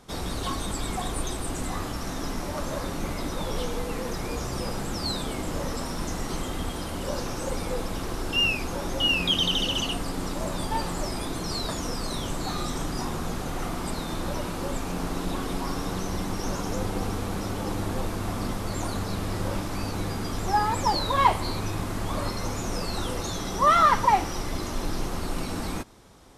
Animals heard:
Golden-faced Tyrannulet, Rufous-collared Sparrow